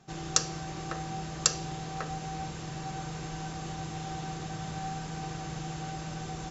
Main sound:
valve